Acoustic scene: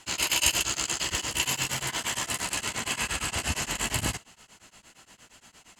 street